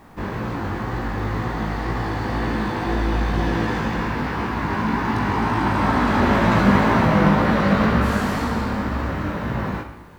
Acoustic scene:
residential area